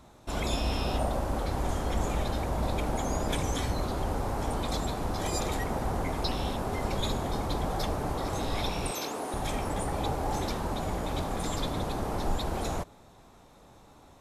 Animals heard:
Common Grackle, Red-winged Blackbird